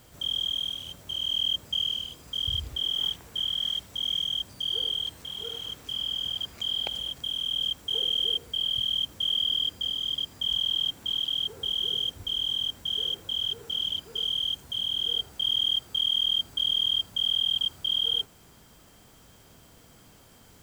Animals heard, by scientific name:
Oecanthus pellucens